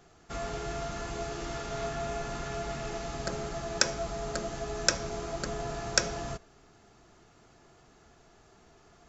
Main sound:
valve